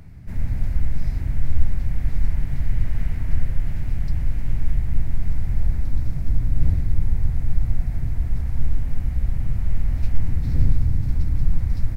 On The Train
Here are a few moments of a train journey I did the other day. It was
recorded on a train from Stuttgart to Frankfurt in Germany.